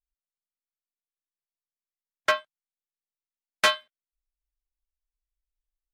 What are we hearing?
hitting different metallic pumps